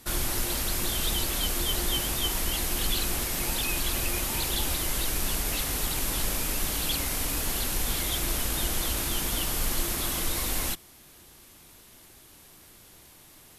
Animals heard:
Chinese Hwamei, House Finch